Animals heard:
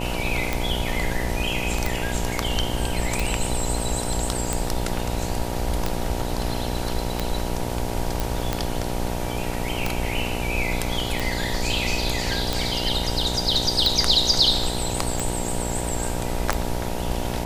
Black-and-white Warbler, Dark-eyed Junco, Eastern Wood pewee, Ovenbird, Rose-breasted Grosbeak